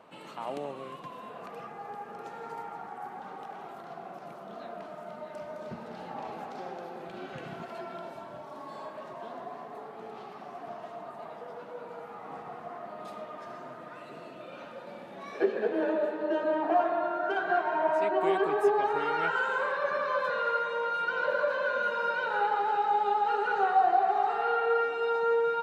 field-recording at Blue Mosque in Istanbul, Turkey